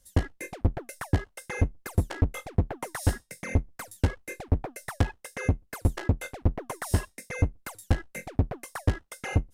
mm sidbox.01-demo
Short techno beat demo of all the sounds on my sidbox.01 kit.
Programmed and sequenced on an Elektron Monomachine SFX-60, using only SID 6581 machines.
*No compression, limiting, EQ added*
c64, beat, sid, lofi, techno, 6581, monomachine, analog